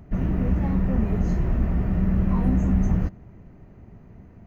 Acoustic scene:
bus